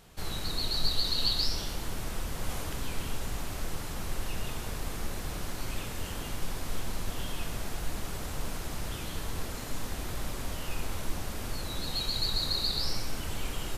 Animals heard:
Black-capped Chickadee, Black-throated Blue Warbler, Red-eyed Vireo